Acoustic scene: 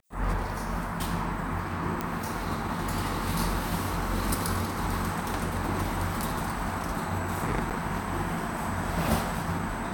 elevator